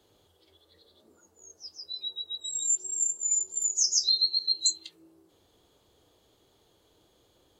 A Bluetit are singig around the birdfeding in the winter.
Mikrophones 2 OM1(line-audio)
Wind protect Röde WS8
birdfeed, soundscape, tit, Tits, tweet, whistle, zoom